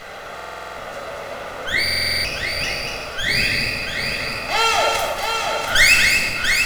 FX - Silbidos de aviso